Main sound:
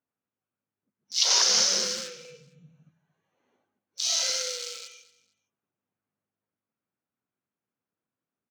sniff